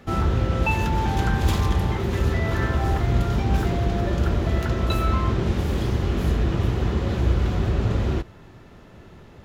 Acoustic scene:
subway